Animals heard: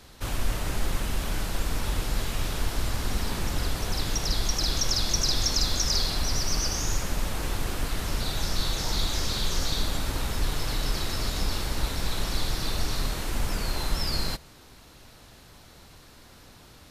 Black-throated Blue Warbler, Ovenbird